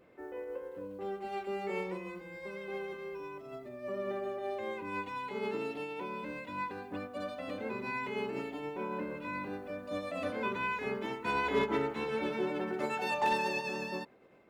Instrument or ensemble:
accompanied violin